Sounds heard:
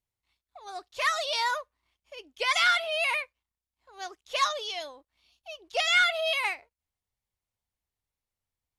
yell, shout, human voice